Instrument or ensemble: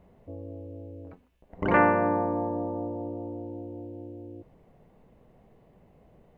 electric guitar